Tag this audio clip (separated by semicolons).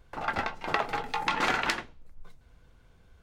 slats; throwing; dropping